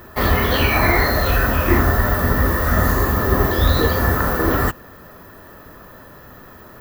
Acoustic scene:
park